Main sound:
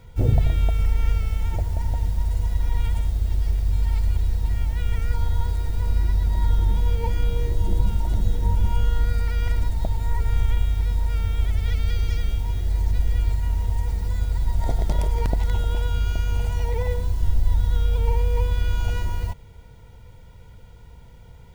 mosquito